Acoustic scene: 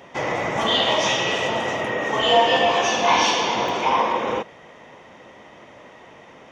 subway station